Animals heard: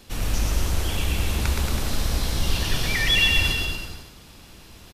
Chestnut-sided Warbler, Ovenbird, Red-eyed Vireo, Wood Thrush